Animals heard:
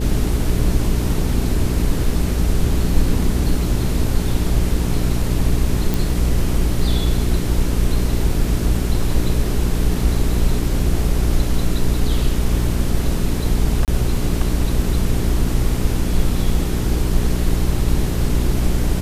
Blue-headed Vireo, Red Crossbill